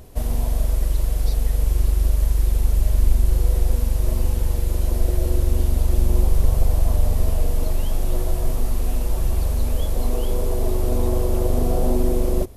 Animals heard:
Hawaii Amakihi, House Finch